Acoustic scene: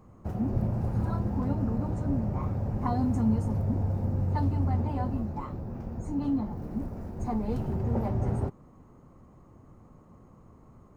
bus